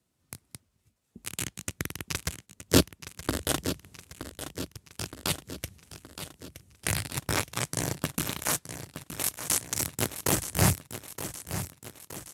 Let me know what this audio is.
Ripping a fabric bedsheet close to the mic.